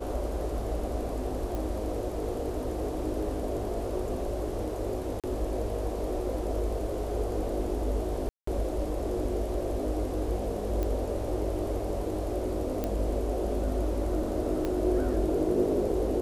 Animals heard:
American Crow